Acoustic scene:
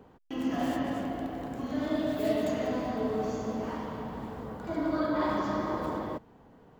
subway station